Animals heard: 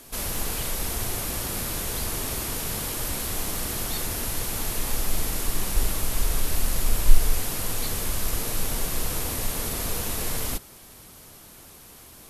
Hawaii Amakihi, House Finch